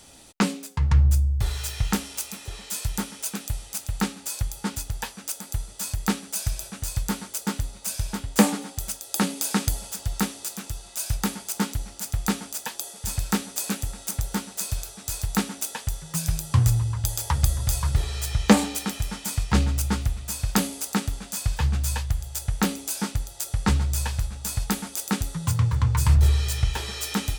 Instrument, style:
drum kit, jazz